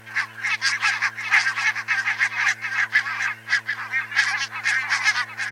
Barnacle Geese viv par
A large group of Barnacle geese flying close by, as they get close it is easy to pick out indivaiduals in the formation. One of my faves. at the moment. Olympus LS-5 mic Vivanco EM35 Parabolic
marsh, field-recording, Branta-leucopsis, goose, satl-marsh, skein, flight, birds, Barnacle